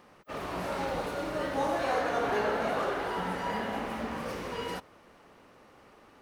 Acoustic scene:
subway station